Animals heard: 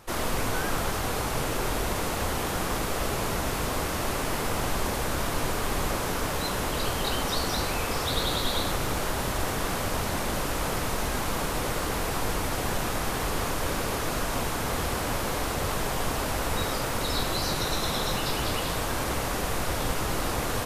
Fox Sparrow